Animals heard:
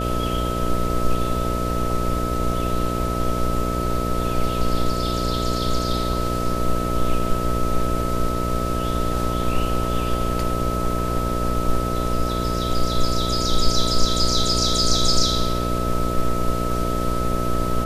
Ovenbird, Red-eyed Vireo, Scarlet Tanager